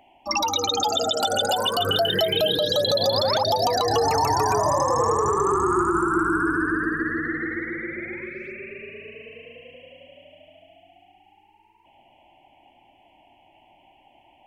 MA SFX 8bit BigTeleport
Sound from pack: "Mobile Arcade"
100% FREE!
200 HQ SFX, and loops.
Best used for match3, platformer, runners.
abstract, digital, effect, electric, electronic, freaky, free-music, future, fx, game-sfx, glitch, lo-fi, loop, machine, noise, sci-fi, sfx, sound-design, soundeffect